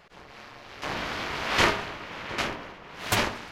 dub drums 013 overdrivedspacebrushes
up in space, echomania, crunchy